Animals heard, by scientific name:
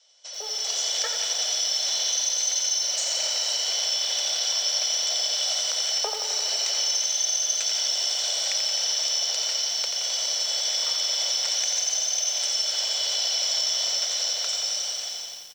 Boana faber, Phyllomedusa distincta